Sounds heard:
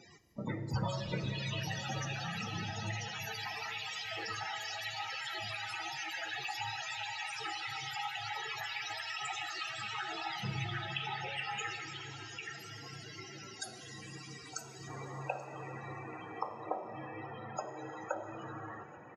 light switch, toilet flushing